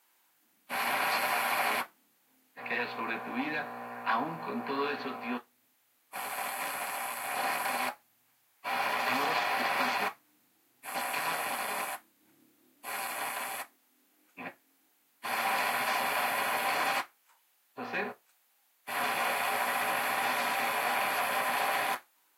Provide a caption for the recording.
Sonido característico presente al intentar sintonizar una radio en una emisora.